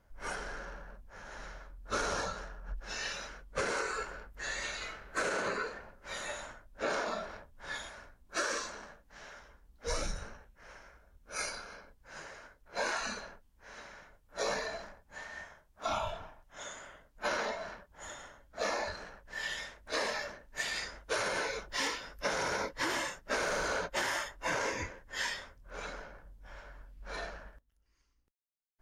Man breathing - 3
A man breathing deeply.
Recorded with an Alctron T 51 ST.
{"fr":"Respiration Masculine - 3","desc":"Un homme respirant profondément.","tags":"respiration masculine homme humain corps efforts sport"}
body, human, sport, efforts, breathing, man, masculine